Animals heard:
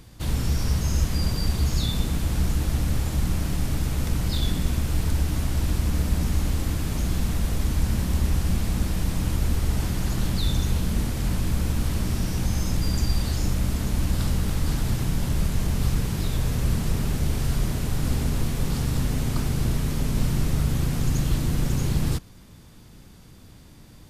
Black-capped Chickadee, Black-throated Green Warbler, Blue-headed Vireo